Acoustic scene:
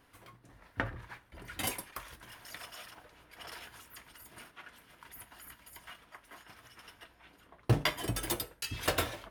kitchen